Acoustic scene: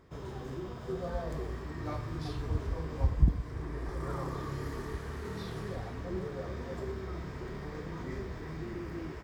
residential area